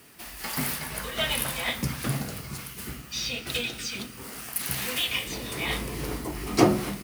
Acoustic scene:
elevator